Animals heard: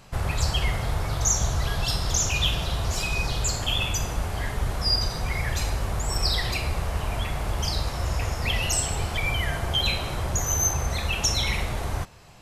Gray Catbird